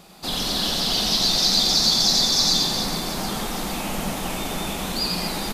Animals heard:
Black-throated Blue Warbler, Eastern Wood pewee, Ovenbird, Scarlet Tanager